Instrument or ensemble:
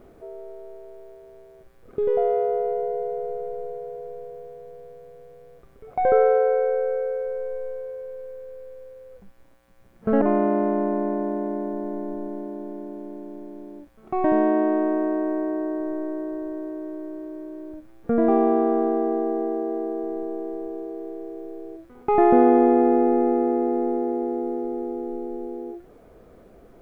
electric guitar